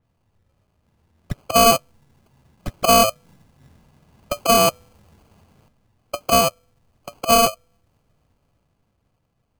bicycle horn toots comedy ish
bicycle, comedy, toots